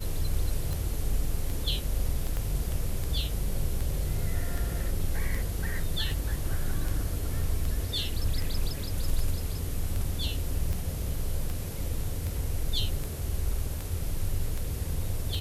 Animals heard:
Erckel's Francolin, Hawaii Amakihi